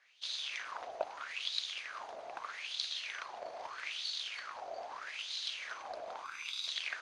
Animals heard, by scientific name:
Adenomera marmorata